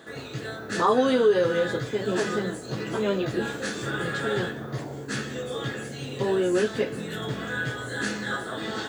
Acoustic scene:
cafe